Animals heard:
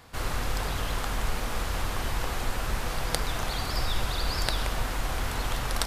Common Yellowthroat